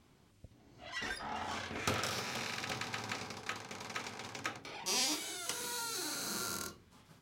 wood door closet cabinet armoir open close creak slow ship hull list
ship, armoir, wood, hull, open, closet, close, cabinet, list